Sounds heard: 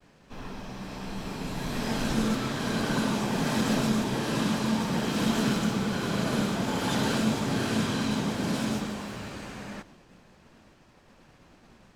train, rail transport, vehicle